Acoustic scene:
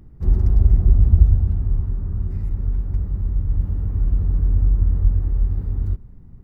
car